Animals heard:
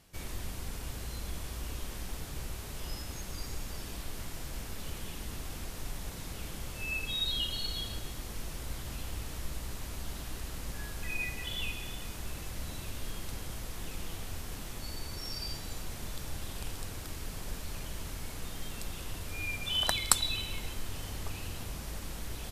Hermit Thrush